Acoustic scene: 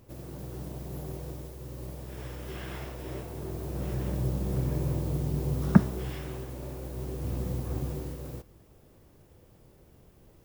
elevator